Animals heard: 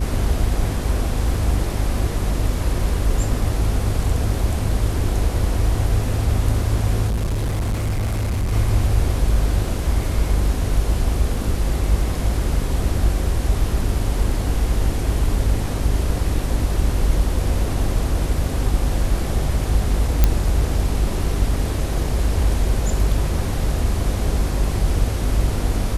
Black-capped Chickadee